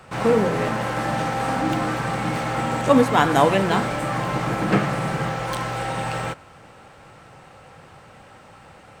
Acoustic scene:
cafe